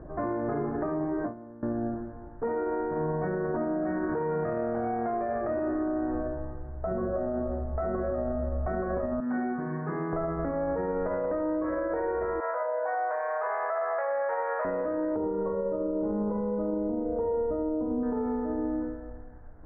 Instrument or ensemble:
solo piano